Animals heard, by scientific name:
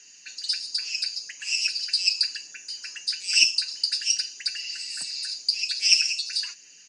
Dendropsophus minutus, Dendropsophus nanus, Leptodactylus podicipinus, Scinax fuscovarius